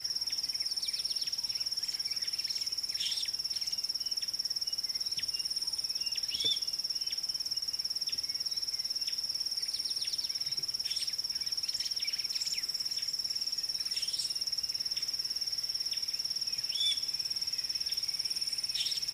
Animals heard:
Meyer's Parrot